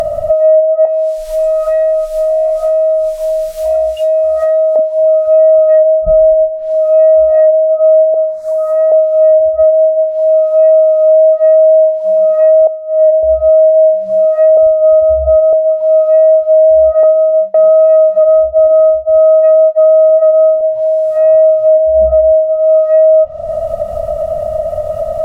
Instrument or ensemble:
wine glasses